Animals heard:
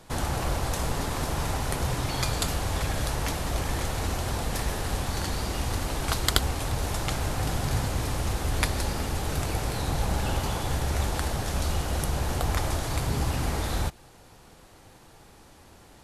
unidentified bird